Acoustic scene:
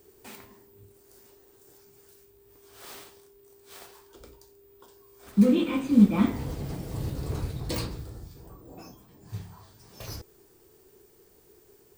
elevator